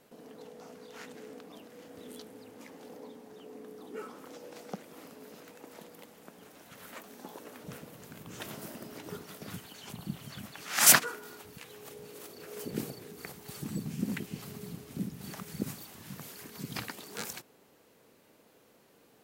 Mysound gwaetoy bird&dog
Recordings made on a sound walk near Lake Geneva
Switzerland, nature, TCR